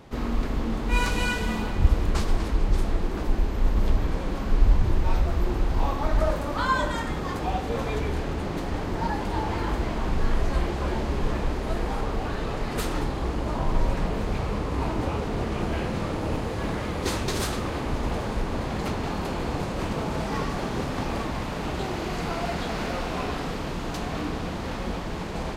VOC 150325-0974-1 HK citywalk
City walk in Hong-Kong.
I recorded this audio file while I was walking through Hong-Kong city. You can hear some typical sounds and noise from this town, like traffic, people talking, walking, etc…
Recorded in March 2015, with an Olympus LS-100 (internal microphones).
street, vehicles, HongKong, horn, soundscape, traffic, Hong-Kong, noise, field-recording, ambience, bus, sounds, walk, mall, cars, people, talking, city